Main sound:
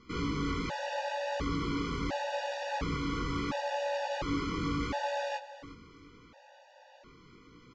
fan